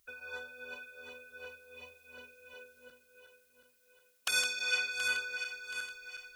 W.o.C. BELL SYNTH D 175
bell lead synth Rich and beautiful
Bell, Drum-and-bass, synth